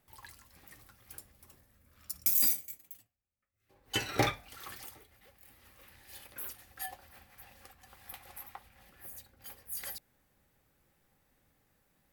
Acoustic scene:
kitchen